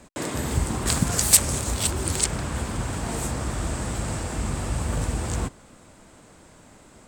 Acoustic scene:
street